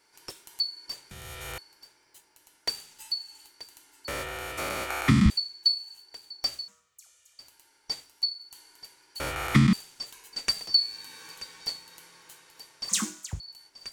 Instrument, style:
drum kit, rock